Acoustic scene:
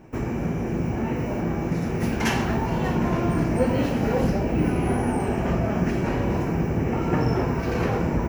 cafe